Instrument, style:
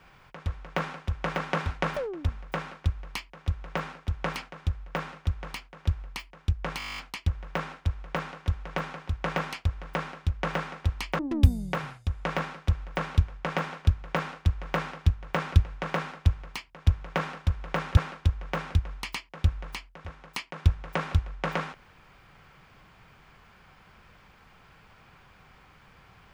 drum kit, rock